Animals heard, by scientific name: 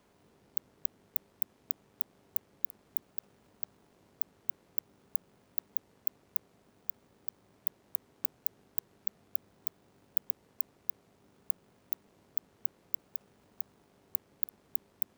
Cyrtaspis scutata